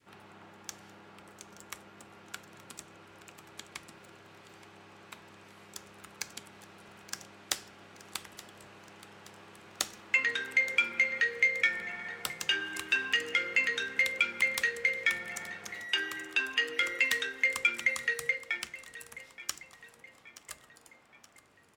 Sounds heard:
keyboard typing, microwave, phone ringing